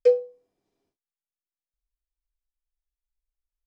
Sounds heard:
cowbell, bell